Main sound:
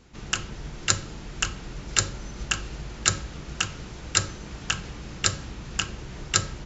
valve